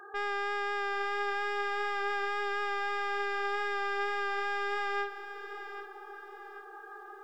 This is an (electronic) atmosphere processed in SuperCollider
processed, supercollider